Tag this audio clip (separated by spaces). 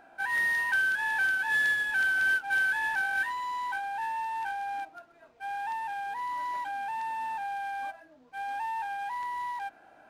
whistle tin